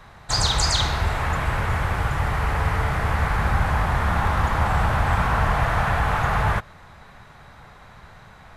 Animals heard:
Northern Cardinal, Ovenbird